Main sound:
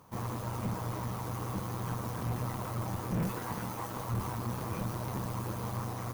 sigh